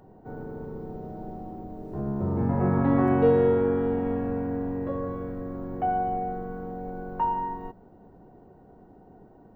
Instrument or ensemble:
solo piano